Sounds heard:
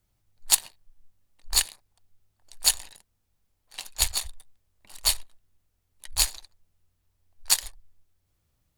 rattle